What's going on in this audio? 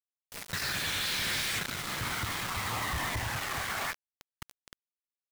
recording of shaving foam3. A sound that can let multiple associations arise when listening.